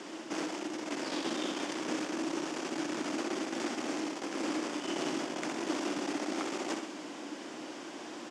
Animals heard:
Blue-headed Vireo